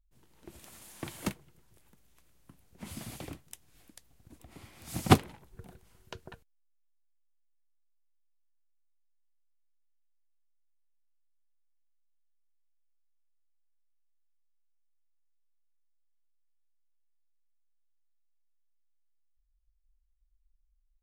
recorded with a zoom mic
drawers in and out
home, indoors, household